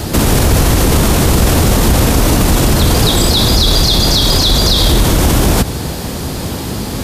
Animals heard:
Ovenbird